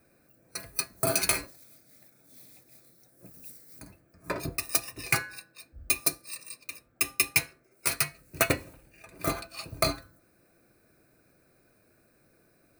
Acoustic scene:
kitchen